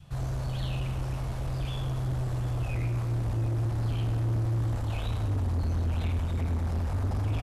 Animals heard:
Gray Catbird, Red-eyed Vireo